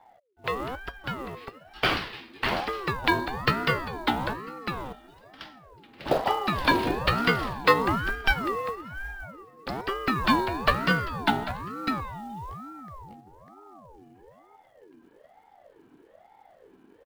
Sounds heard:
phone ringing, window open close